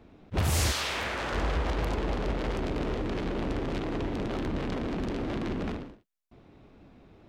Turbojet engine afterburner.
afterburner, fighter, plane, turbojet, airplane, jet, aircraft, engine